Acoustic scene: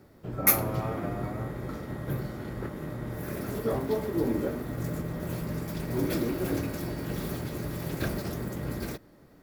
cafe